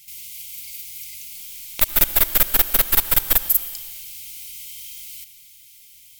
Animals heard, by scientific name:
Sepiana sepium